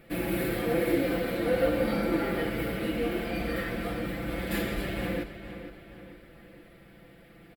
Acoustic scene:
subway station